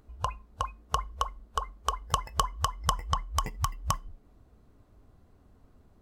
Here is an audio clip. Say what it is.
Glug Glug
Pouring a liqueur into a shot glass.
Recorded on a Blue Yeti Microphone through Audacity at 16bit 44000Hz.
Background noise filtered out.
boing, glug, jar, liquid, pour, pouring, water, whiskey